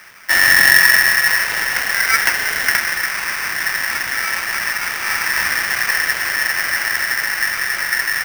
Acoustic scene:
street